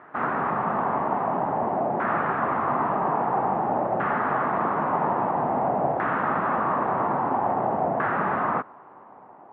02.05.2017: noise of Niagara Falls (Horseshoe Falls) in Ontario, Canada.